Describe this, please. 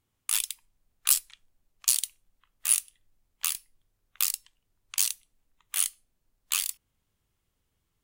Ratchet Wrench Avg Speed Multiple
A socket wrench ratcheted at an average speed. 2 more variations of this sound can be found in the same pack "Tools". Those are at a slower and faster speed.
changing, repair, wrenching, cranking, ratcheting, mechanic, tire, worker, mechanical, ratchet, tool, spanner, tools, wrench, socket, metal, working, crank